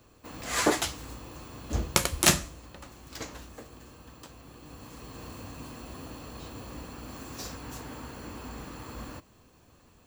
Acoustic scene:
kitchen